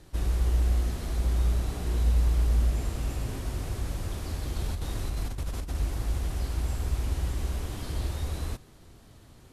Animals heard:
American Goldfinch